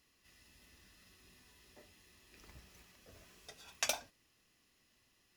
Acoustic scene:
kitchen